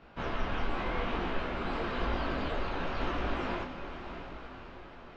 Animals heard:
unidentified bird